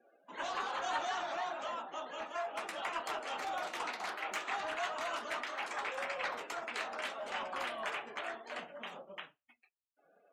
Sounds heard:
applause, human group actions